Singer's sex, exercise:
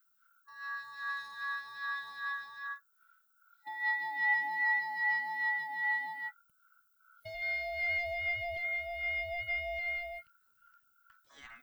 female, long tones